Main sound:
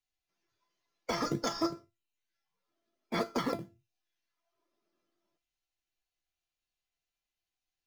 cough